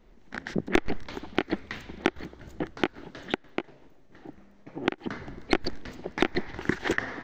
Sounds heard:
footsteps